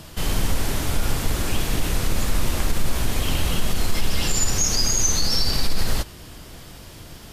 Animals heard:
Black-throated Blue Warbler, Brown Creeper, Red-eyed Vireo